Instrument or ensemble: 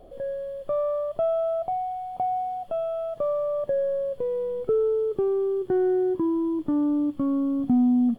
electric guitar